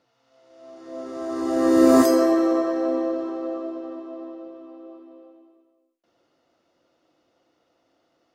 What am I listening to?
Corporate Rise-and-Hit 01
Corporate Rise-and-Hit logo sound.
corporate, logo, rise-and-hit